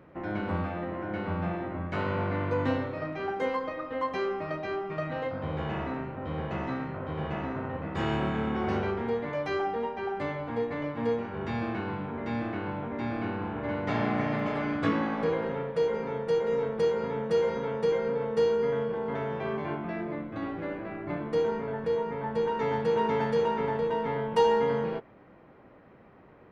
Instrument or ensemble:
solo piano